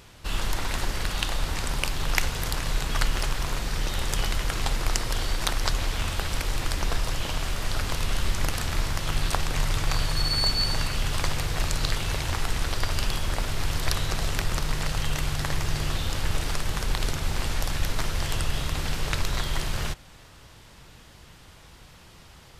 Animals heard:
Broad-winged Hawk, Red-eyed Vireo